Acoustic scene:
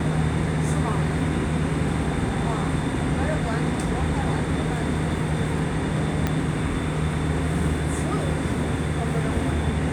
subway